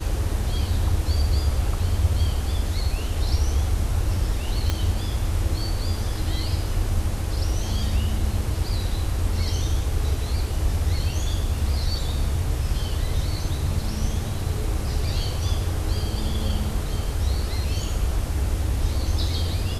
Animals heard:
American Goldfinch